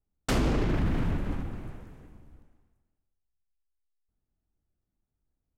Large explosion sound created by mixing recorded layers of a dumpster hit and thunder.